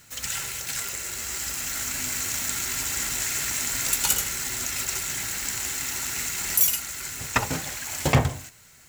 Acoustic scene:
kitchen